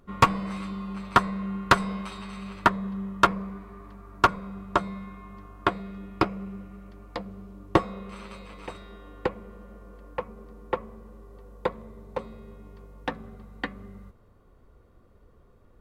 A skeleton is stumbling in the night, one foot missing, passing you at short distance and then vanishes in the shadows.
bones, creepy, darkness, ghost, haunted, horror, horror-effects, mystery, night, skeleton, spooky